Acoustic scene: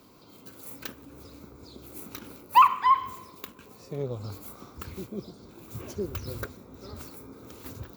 residential area